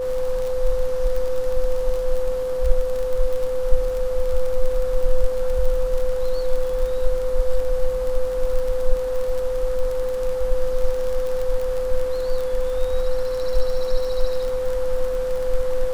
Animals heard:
Eastern Wood pewee, Pine Warbler